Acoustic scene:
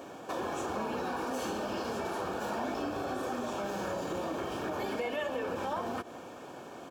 crowded indoor